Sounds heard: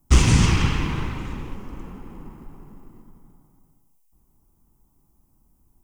boom, explosion